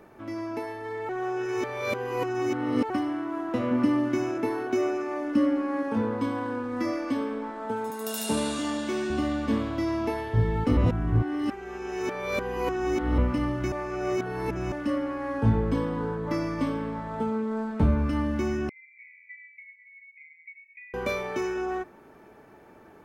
It's time for an adventure
A calm melody and sound, it is supposed to create a feeling of being in fairy tale or some fantasy world. Enjoy!
Tranquility, Adventure, Medieval, Fantasy, Fairy-tale